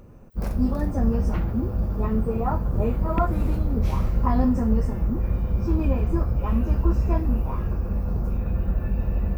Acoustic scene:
bus